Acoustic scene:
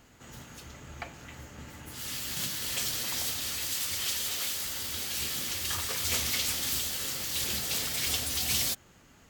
kitchen